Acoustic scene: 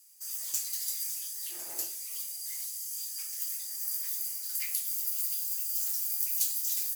restroom